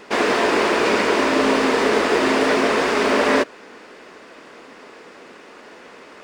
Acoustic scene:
street